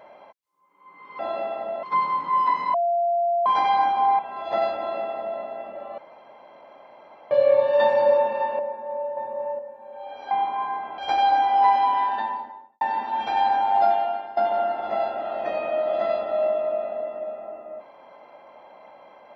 ghost dreamer
This is a little different from the original ghost piano. Here we have a plodding rendition of the opening bars of "Beautiful Dreamer" on a broken-down piano with the weird "preverb" applied, where you start to hear the reverb before the sound actually plays. This gives it a somewhat otherworldly effect.
FL Studio 12.
creepy, piano, haunted, spooky, ghost, reverb